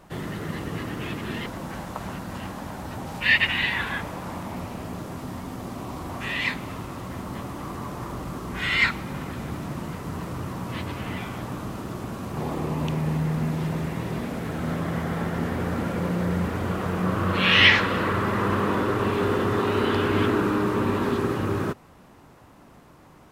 Tern amalgam 8.3.2016 Everett, WA
Caspian Terns chase each other and shriek as they fly over an abandoned paper mill in Everett, Washington.
Washington, Everett, Terns, Caspian